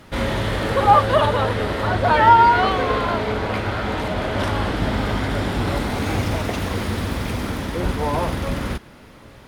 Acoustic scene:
street